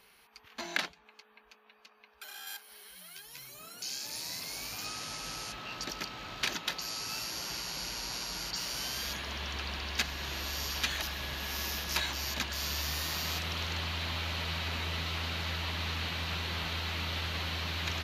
Cd rom reading cd
This is a sound of cd rom turning. Recorded with an iPhone SE and edited with GoldWave.
cd, read